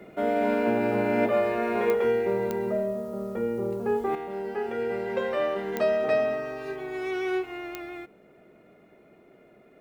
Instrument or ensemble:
accompanied violin